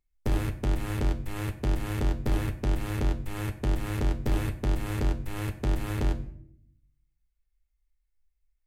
Electro síncopa alta 1
Ritmo métrica binaria de 4 pulsos y 4 compases. El sonido grave marca la síncopa.
Síncopa --> 1
Binary metric rhythm of 4 pulses and 4 compasses. The low sound marks the syncopation.
Syncope --> 1
electro, loop, rhythm, ritmo, sincopa, syncope